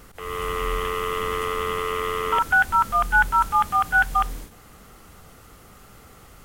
Sound of phone dialing. Sound recorded with a ZOOM H4N Pro.
Son d’un téléphone lors de la numérotation. Son enregistré avec un ZOOM H4N Pro.
telephone, mobile, dialing, phone, calling, call